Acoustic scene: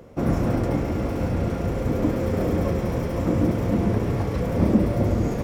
subway